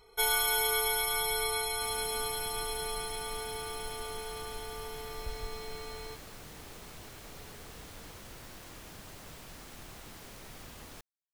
old clock bell ringing
bell, clock, clocks, grandfather-clock, pendulum, tac, tic, time, wall-clock